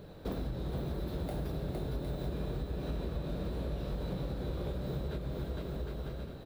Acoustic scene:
subway station